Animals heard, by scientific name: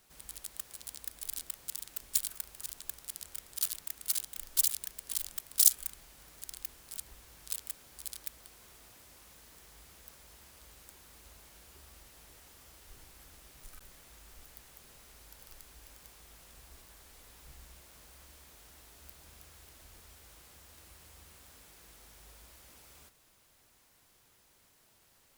Stauroderus scalaris